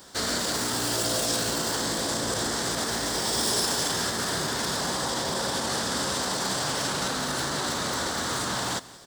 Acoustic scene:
street